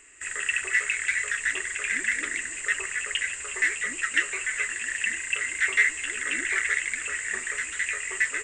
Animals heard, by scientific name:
Boana bischoffi, Boana faber, Leptodactylus latrans, Sphaenorhynchus surdus